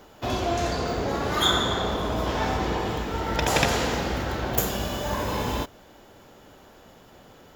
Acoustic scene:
crowded indoor